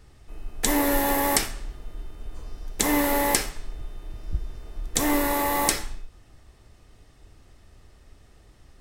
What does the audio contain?
This is the sound of a workstation of the BERG group which contains three different welders. It is used to craft electrical hardware for biomedical projects.